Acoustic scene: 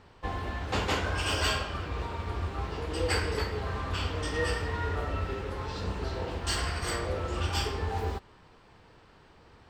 restaurant